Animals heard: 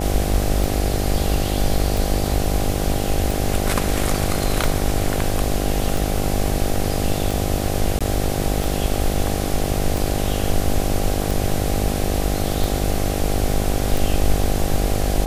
Ovenbird, Red-eyed Vireo